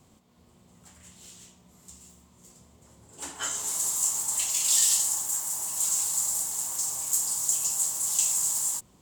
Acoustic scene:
restroom